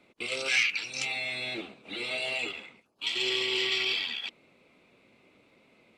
A USB robotic arm moving